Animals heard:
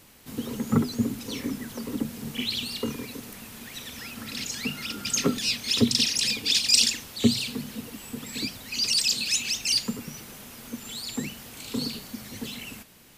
Superb Starling, White-browed Sparrow-Weaver